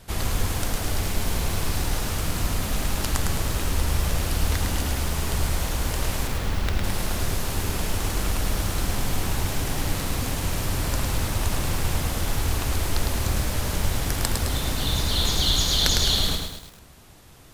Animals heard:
Black-throated Blue Warbler, Ovenbird